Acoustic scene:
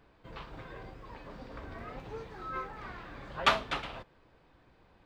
crowded indoor